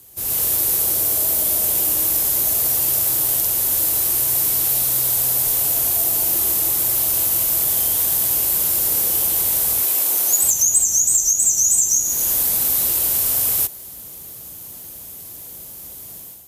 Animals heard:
Black-and-white Warbler